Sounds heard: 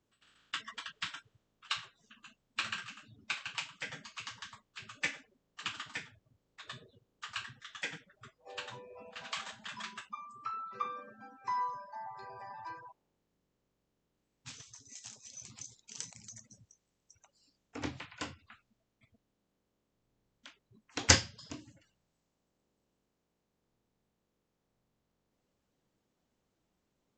door open close, keyboard typing, keychain, phone ringing